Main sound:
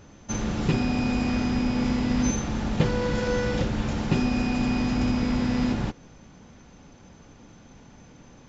slide rail